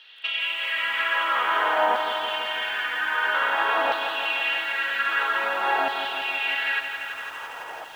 Kazoo synth loop 001 wet 120 bpm
synthetyzer, bpm, kazoo, synth, loop, 120bpm, 120